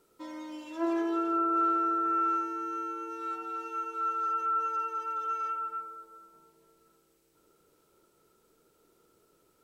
me playing prepared guitar, crappily recorded, completely dry.